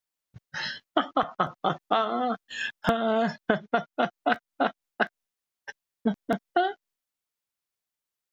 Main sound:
laughter